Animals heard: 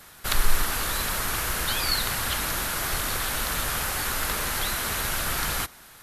Hawaii Amakihi